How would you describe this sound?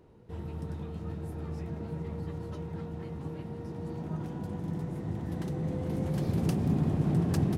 aviao decolagem
recorded inside a plane on takeoff (v2)